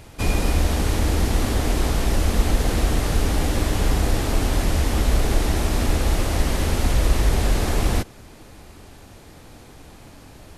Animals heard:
Blue Jay